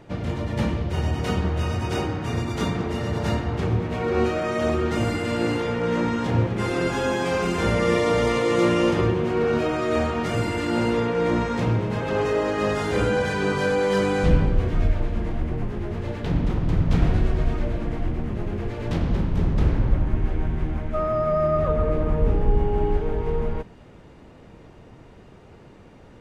A song I made that can be used as a soundtrack
soundtrack, theme, epic, trailer, movies, song